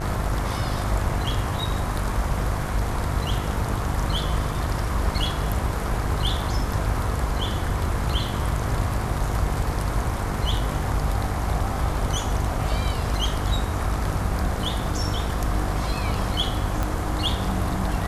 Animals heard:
Gray Catbird